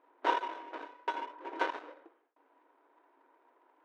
Various sounds from around my kitchen this one being a china breadbin
breadbin, kitchen